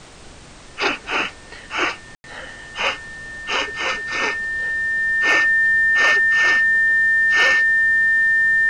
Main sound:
sniff